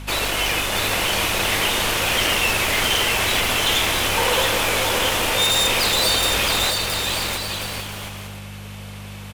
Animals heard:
American Robin, Hermit Thrush